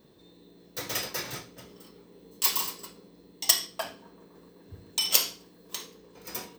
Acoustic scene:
kitchen